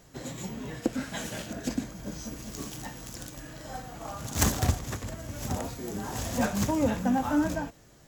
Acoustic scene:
restaurant